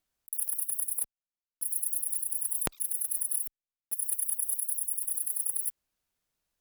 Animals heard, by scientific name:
Tettigonia viridissima